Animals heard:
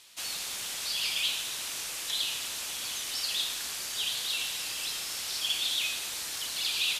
Black-throated Green Warbler, Red-eyed Vireo